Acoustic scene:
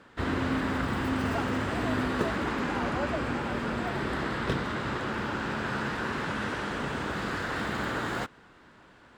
street